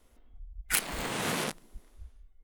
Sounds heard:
fire